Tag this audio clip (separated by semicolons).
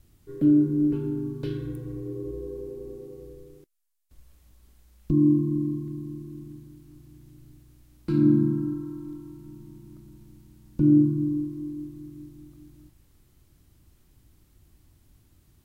gong; resonant